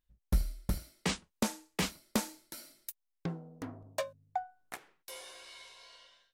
Po-33 Drum kit Natural Drums
(The Po-33 splits one sound file into a kit of 16 sounds. Hence why a sample pack like this is appreciated)
This one on the themes of an acoustic drum kit
By SoneProject :
Processing was done to set the sound in Mono, Hats overlayed on kicks/snares to save on the sampler's polyphony, Kick overlayed, trimmed a bit, normalized.
Hope you enjoy :)
drum, kit, Operator, percussion, po33, Po-33, Pocket, samplepack, Teenage-engineering